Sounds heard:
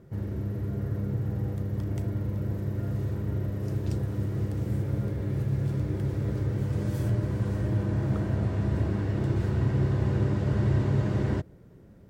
microwave